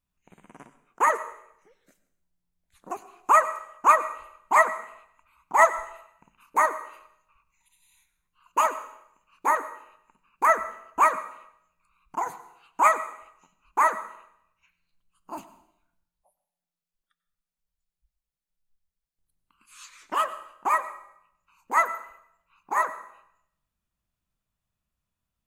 Chihuahua Barking
A wheezy old Yorkie/Chihuahua named Larry barking over and over and over again
yorkshire-terrier, yip, wheeze, incessant, nonstop, dog-barking, yorkie, chihuahua, dog, yap, barking